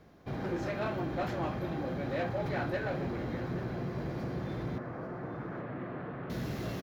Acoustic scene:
subway